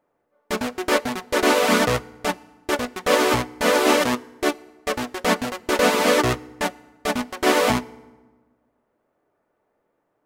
B Minor Solo Synth Funk Loop 110bpm
Funky solo saw synth loop to beef up your groovy track! I've made one in every minor key, all at 110bpm for maximum percussive funk!
funk, loop, synth